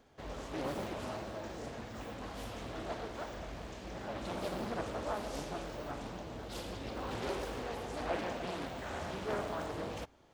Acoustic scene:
crowded indoor